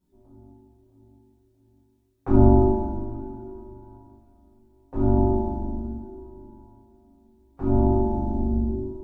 pad 005 deepspace hammered acoustics shorts
deep pad sounds based on mallet sounds, physical modelling